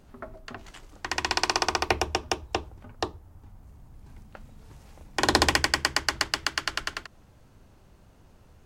Barn Door creek
Barn Door Opening and Closing
creeks, barn, door